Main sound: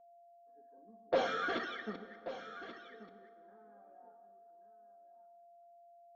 cough